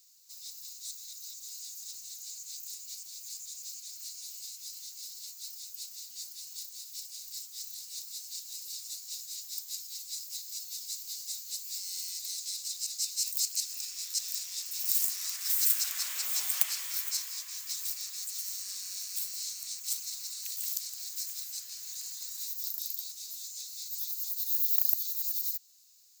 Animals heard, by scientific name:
Platycleis affinis